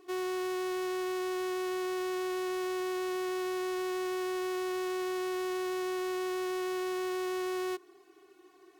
Transistor Organ Violin - F#4
Sample of an old combo organ set to its "Violin" setting.
Recorded with a DI-Box and a RME Babyface using Cubase.
Have fun!
vibrato, transistor-organ, analogue, vintage, combo-organ, strings, electronic-organ, 70s, sample, analog, electric-organ, string-emulation, raw